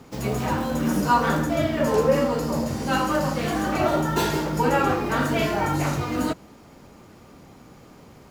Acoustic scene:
cafe